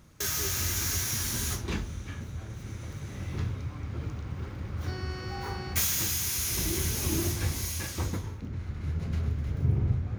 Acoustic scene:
bus